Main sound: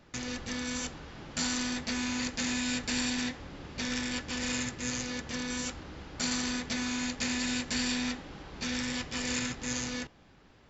slide rail